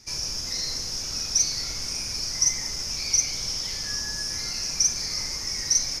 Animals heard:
Dusky-capped Greenlet, Hauxwell's Thrush, Purple-throated Fruitcrow, White-throated Toucan